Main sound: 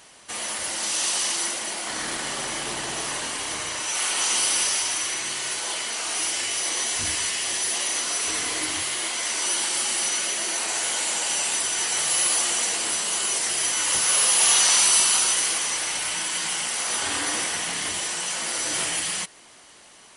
vacuum cleaner